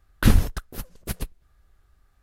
break clac loop
beat box break
beat, box, break, dare-19